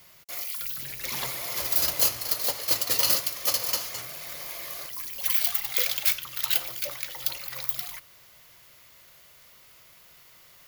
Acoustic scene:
kitchen